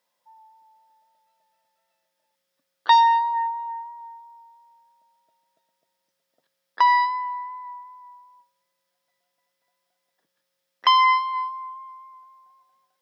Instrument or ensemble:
electric guitar